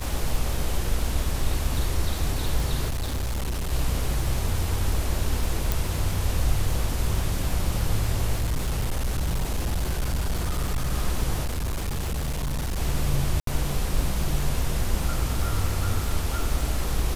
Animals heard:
American Crow, Ovenbird